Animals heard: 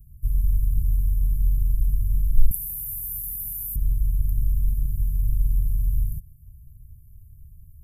Magnolia Warbler